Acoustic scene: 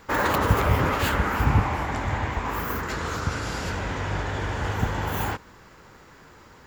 street